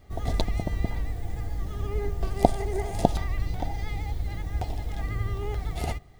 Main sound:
mosquito